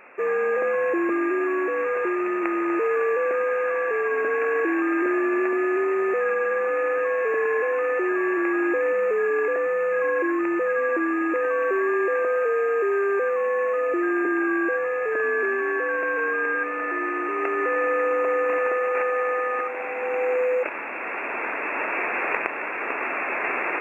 14078.03 kHz LSB
Signals recorded at 14078.03 kHz, lower sideband.
signals, transmission